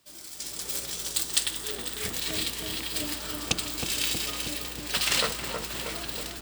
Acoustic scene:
kitchen